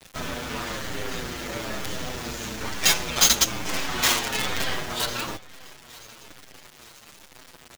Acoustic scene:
crowded indoor